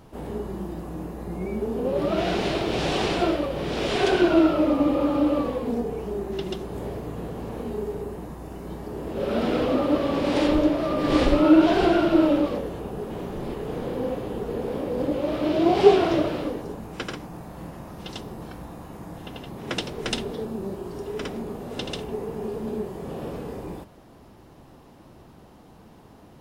Engine 11 Wind Cracked Window Loop 031006
Just put a mic near the window. Left and Right are seperate sections of a 13 min recording. Cleaned/Edited with Cool Edit Pro 2.